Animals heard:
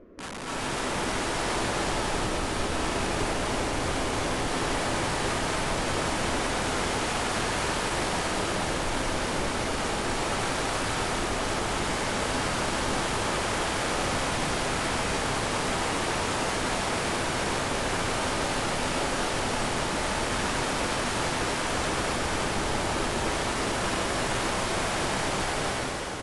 American Pipit, Rock Wren, White-crowned Sparrow